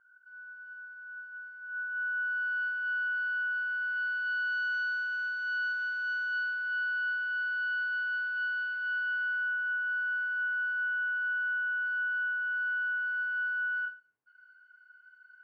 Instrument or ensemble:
baroque soprano recorder